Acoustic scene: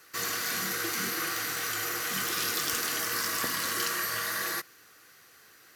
restroom